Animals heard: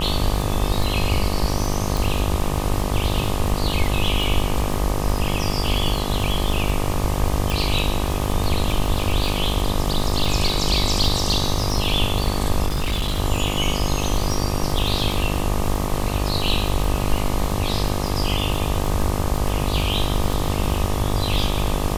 Black-throated Blue Warbler, Brown Creeper, Eastern Wood pewee, Ovenbird, Red-eyed Vireo